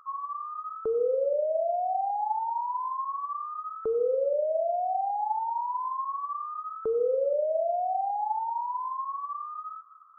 BELLEUDY Cosima 2020 2021 Alarm
This sound is a synthetic sound created with a sinusoidal tone.
I generated one 3 secondes sinusoidal sound which I copied pasted 4 times, modulated the all sound and add some reverb effect.
siren, alarm, ring-tone, alert, synthetic